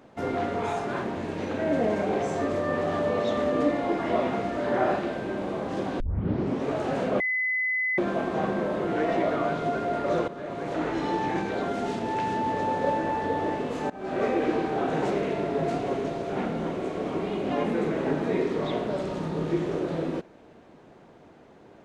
in front of pharmacy in Kotor 08.05.16
08.05.2016: one of narrow streets of Kotor in Montenegro. Ambience of 1 street (Istoc-Zapad) in front of the pharmacy. The jack russel terrier perspective. Recorder marantz pmd661 mkii + shure vp88 (no processing).
ambience, atmosphere, field-recording, Kotor, Montenegro, music, soundscape, street